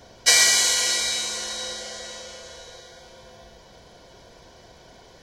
CrashVAR2MS4
1-shot, crash, crash-cymbal, DD2012, drums, stereo